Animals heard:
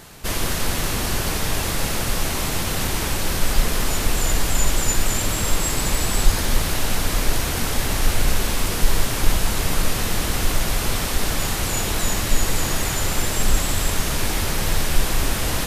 Golden-crowned Kinglet